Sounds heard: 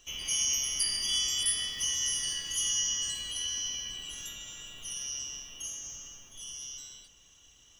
chime, bell